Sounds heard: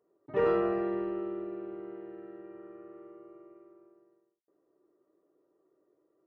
piano, keyboard (musical), musical instrument, music